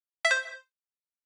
Beep 06 double 2015-06-22
a sound for a user interface in a game
beep, user-interface, videogam